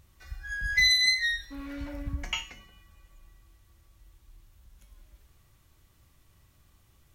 Opening-and-closing-wildlife-fence-Texel
Recording I made on the island Texel, Netherlands, of opening and closing of a metal wildlife fence.
metal, field-recording, animal-fence, fence